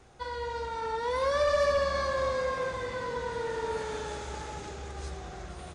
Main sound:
siren